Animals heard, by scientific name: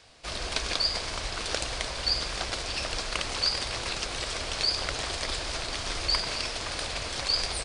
Adenomera marmorata